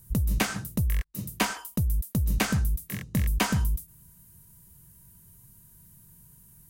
2 measures 120bpm 4/4